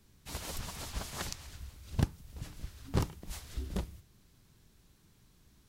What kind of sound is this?
Indoor Towel Dry Wooden Table
Soft hand towel rubbing dry a wooden table.
sound, kitchen, table, dry, effect, sfx, indoor, sounddesign, towel, foley, wood